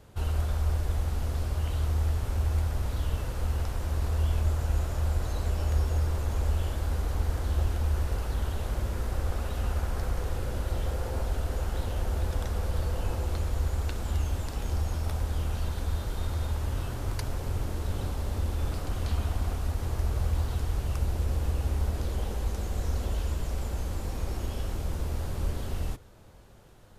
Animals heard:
Black-and-white Warbler, Black-capped Chickadee, Downy Woodpecker, Red-eyed Vireo